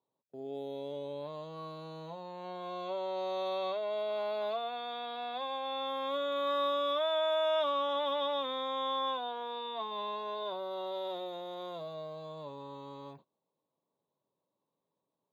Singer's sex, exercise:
male, scales